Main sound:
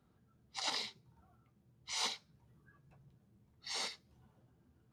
sniff